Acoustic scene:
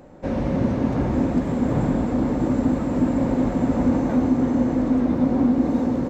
subway